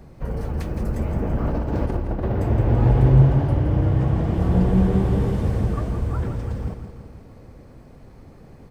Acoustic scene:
bus